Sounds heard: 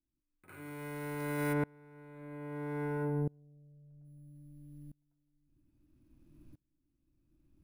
bowed string instrument, musical instrument, music